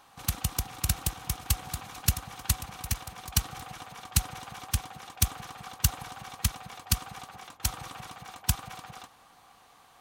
this is a recording of an old stationary gas engine(1941 Briggs and Stratton)being started. It idles unstably and eventually dies out.
Recorded with Schoeps MS mic setup to a Sound Devices MixPre-6
chug, chugging, engine, gas-engine, go-cart, hit-and-miss, idle, lawnmower, low-gas, machine, motor, motor-bike, smoke, start, vintage-engine